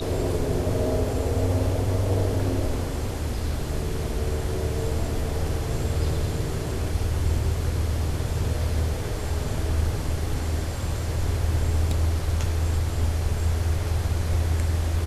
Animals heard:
American Goldfinch, Cedar Waxwing